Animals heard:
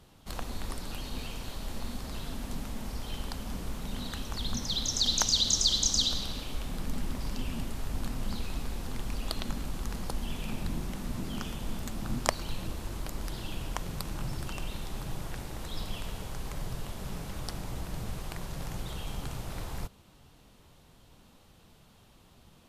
Ovenbird, Red-eyed Vireo